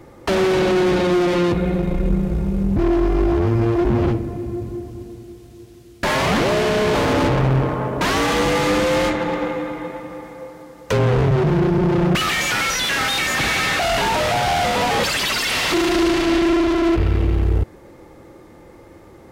Circuit 7 - Synth 3
Synth Loop
124 BPM
Key of F Minor
hardware, synthesizer, noise, lofi, bass, downtempo, electronic, experimental, industrial, beat, ambient, psychedelic, loop, dance, oregon, dark, analog, music, evolving, electronica, percussion, sample, digital, synth, processed, portland